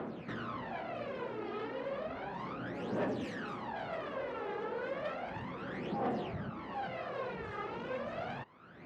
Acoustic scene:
crowded indoor